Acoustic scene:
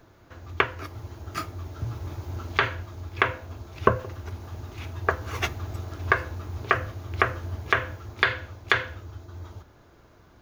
kitchen